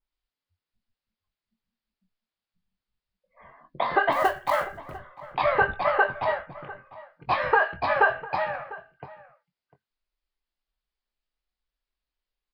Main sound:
cough